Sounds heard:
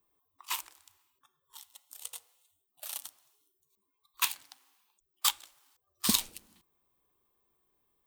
chewing and mastication